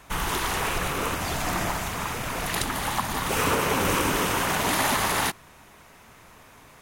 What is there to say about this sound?
Ocean Philippines, calm waves, Cebub
little, waves, philippines, ocean, sea, calm, cebu